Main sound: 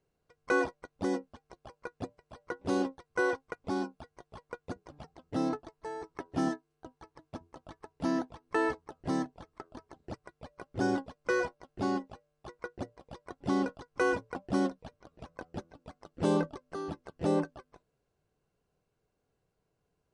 guitar